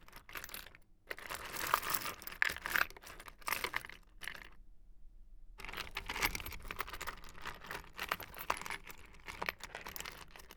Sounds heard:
tools